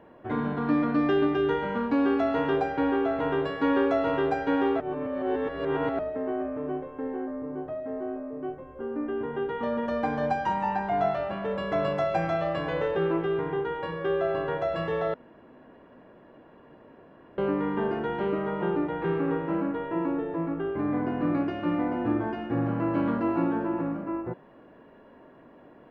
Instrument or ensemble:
solo piano